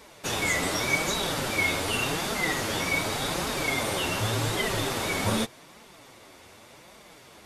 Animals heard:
Chestnut-capped Brushfinch, Yellow-backed Oriole